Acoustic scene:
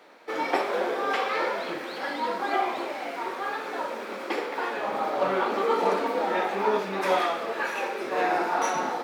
crowded indoor